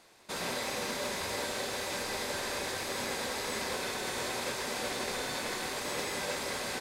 seattle rain thunder 333
Rain and thunder recorded with the zoom H2 from a 4th floor apartment balcony in Seattle WA.